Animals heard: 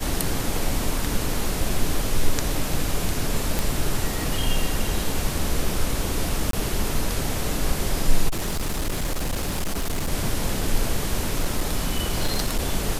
Hermit Thrush